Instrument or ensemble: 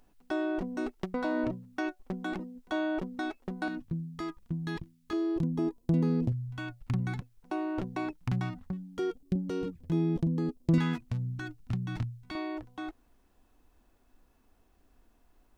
acoustic guitar